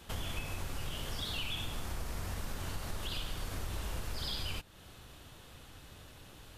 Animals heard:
Red-eyed Vireo, Scarlet Tanager